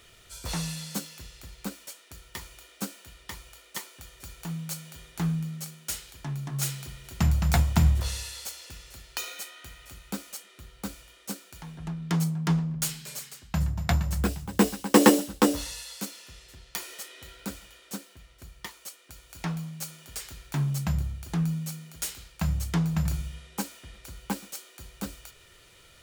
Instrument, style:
drum kit, latin